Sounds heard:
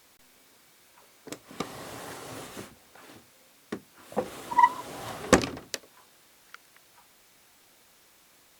drawer open or close, domestic sounds and home sounds